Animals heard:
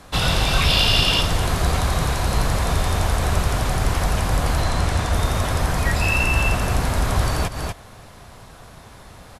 Black-capped Chickadee, Red-winged Blackbird